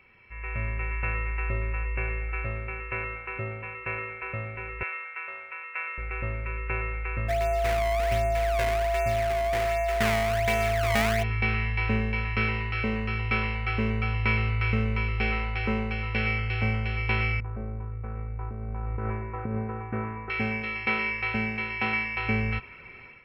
Zebra synth doodling, fodder.